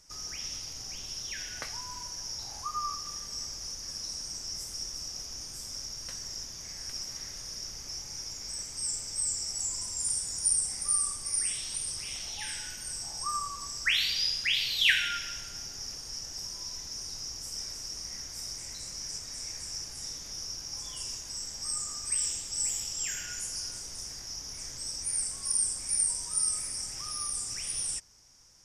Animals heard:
Gray Antbird, Screaming Piha